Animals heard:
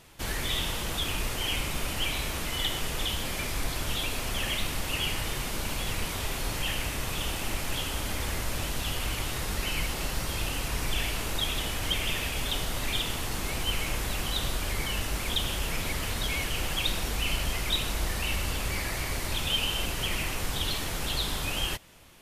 American Robin